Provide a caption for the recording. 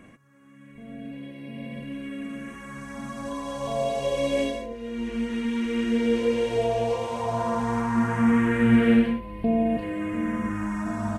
Wo0 and Phased Cello
alternative, cello, electronic, experimental, guitar, instrumental, noise, processed, wo0